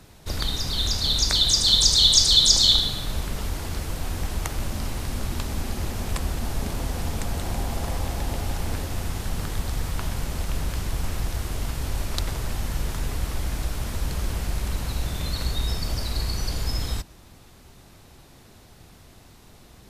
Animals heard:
Ovenbird, Winter Wren